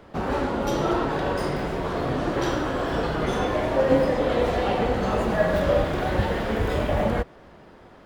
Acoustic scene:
crowded indoor